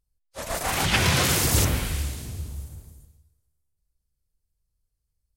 A short magic casting sound effect designed by myself. Enjoy.
dynamic, blast, shockwave, heavy, powerful, Magic, Spell, Destruction